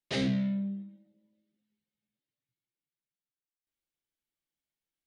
Dist Chr D&G 5th frt pm
D (4th) string 5th fret, and the G (3rd) string 5th fret. Down strum. Palm muted.
rhythm-guitar, distorted-guitar, chords, distortion, guitar, rhythm